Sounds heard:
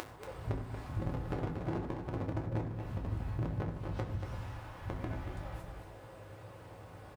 wind